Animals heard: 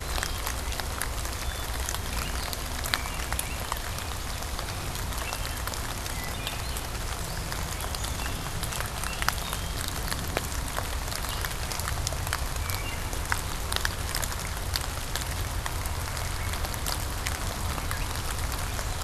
Gray Catbird, Wood Thrush